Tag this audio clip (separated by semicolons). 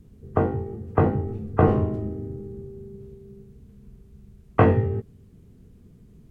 experimental; improvisation; Rode-NT4; xy-stereo; dark; small-room; upright-piano